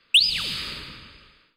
Short button sound. Recorded, mixed and mastered in cAve studio, Plzen, 2002
ambient, press, short, synthetic